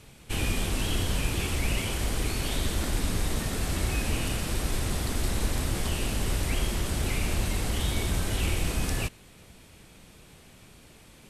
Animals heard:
Scarlet Tanager, Wood Thrush